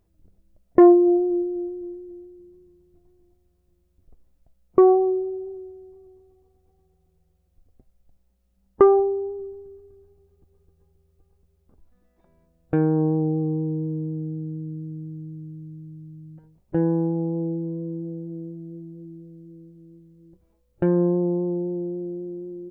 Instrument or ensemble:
electric guitar